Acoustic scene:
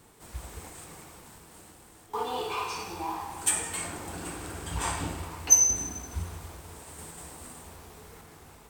elevator